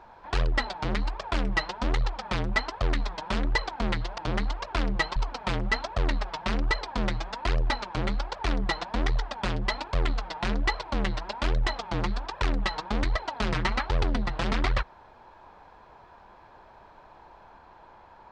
Nero Loop 5 - 120bpm
120bpm, Distorted, Loop, Nero, Percussion